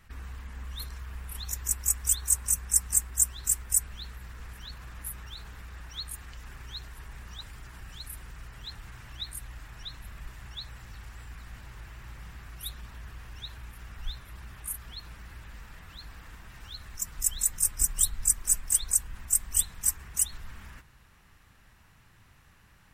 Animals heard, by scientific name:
Pholidoptera aptera